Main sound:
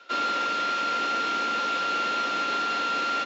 pump